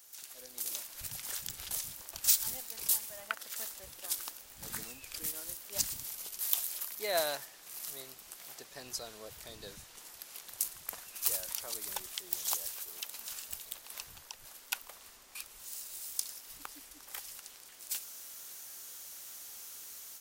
000102 0178S4 gravel road walk
Walking on gravel.NTG-2, Tascam-DR60D